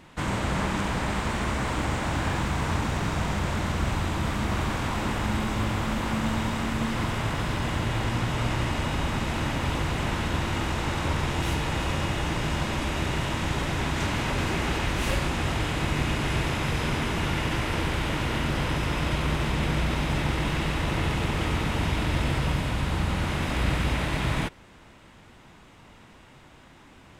gas station walkaround
walking around the gas station
ambience, field-recording, traffic